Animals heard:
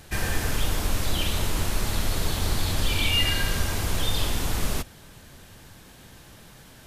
Ovenbird, Red-eyed Vireo, Wood Thrush